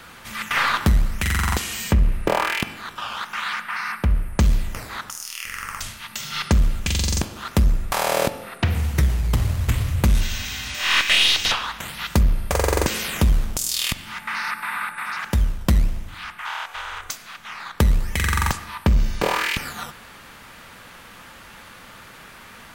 Glitch Drum loop 9g - 8 bars 85 bpm
Loop without tail so you can loop it and cut as much as you want.